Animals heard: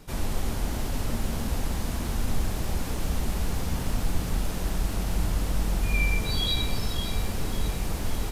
Hermit Thrush